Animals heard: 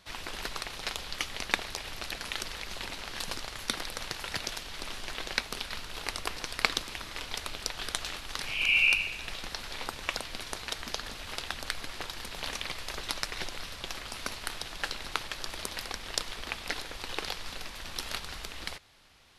Omao